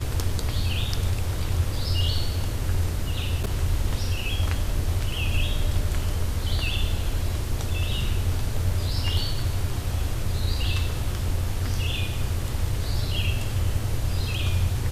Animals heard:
Red-eyed Vireo